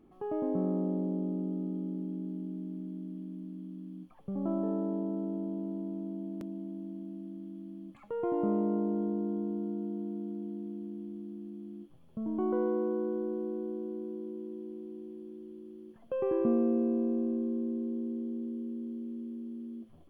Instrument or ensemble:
electric guitar